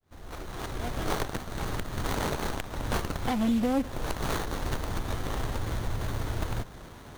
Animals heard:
Red-eyed Vireo